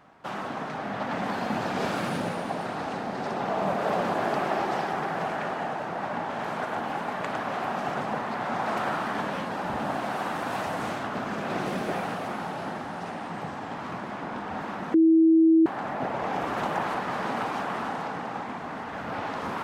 GGB 0416 Ambient Lamppost SE85 N
Ambient recording of traffic noise on the Golden Gate Bridge main span, east side pedestrian walkway near the south tower (by lamppost marked "85"). Wind was measured between 7 and 14 mph between SSW and NNW headings. Recorded August 20, 2020 using a Tascam DR-100 Mk3 recorder with Rode NTG4 wired mic, hand-held with shockmount and WS6 windscreen. Normalized after session. If I captured any evidence of the new wind noise on the bridge on this date, it is a ringing C#6 between 00:01:05 and 00:01:07 in this sample (I can only hear it on my reference phones, though I did hear it live); it's far more likely another sort of ringing or even a recording artifact IMO. I'll just need to try again with stronger NW winds...
bridge, DR-100-Mk3, field-recording, Golden-Gate-Bridge, mic, noise, NTG4, road-noise, Rode, San-Francisco, Tascam, traffic, traffic-noise, wikiGong, wind, WS6